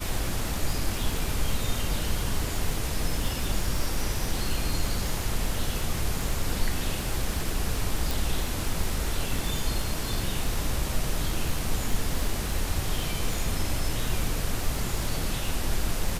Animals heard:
Black-throated Green Warbler, Golden-crowned Kinglet, Hermit Thrush, Red-eyed Vireo